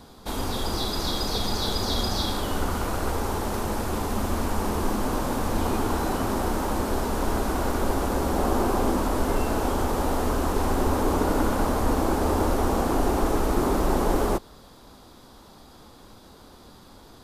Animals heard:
Hermit Thrush, Ovenbird